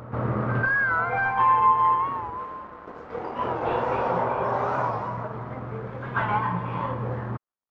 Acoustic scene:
elevator